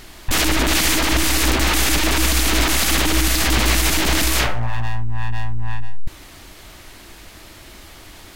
DJB 57 blast
Some Djembe samples distorted
dark, distorted, distortion, drone, experimental, noise, perc, sfx